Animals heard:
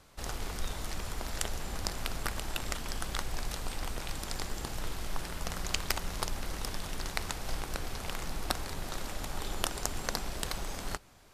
Black-throated Green Warbler, Golden-crowned Kinglet